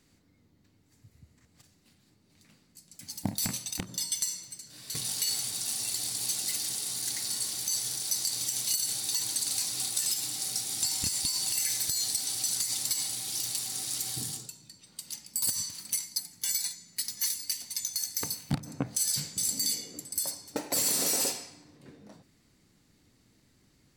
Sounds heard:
cutlery dishes, footsteps, running water, wardrobe drawer open close